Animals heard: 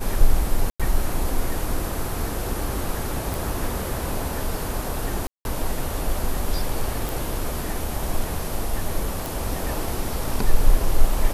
Erckel's Francolin, Hawaii Amakihi